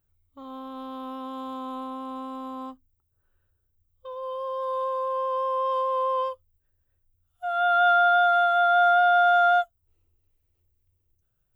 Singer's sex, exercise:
female, long tones